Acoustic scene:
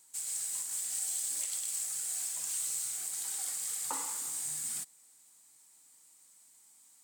restroom